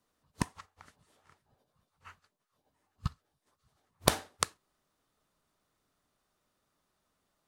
Opening and closing a plastic eyeglass case. Recorded in Samson Go Mic. Post-processed in Audition.
Recorded by Joseph